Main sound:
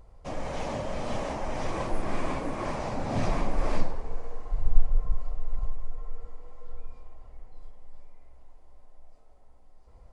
train